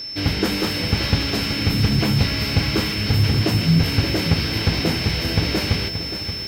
Metal Band Jam 6 Midtempo Hardcore
2 electric guitarists and one drummer jam metal and hardcore.
Recorded with Sony TCD D10 PRO II & 2 x Sennheiser MD21U.
heavy, guitars, drums, band, electric, metal, rock, punk, instrumental, drum, guitar, hardcore, jam